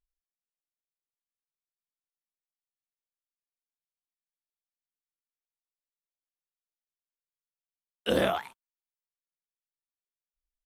Solo Zombie 9
Single groaning zombie. Syncs at 08.24.14.
dead-season, groan, horror, solo, undead, voice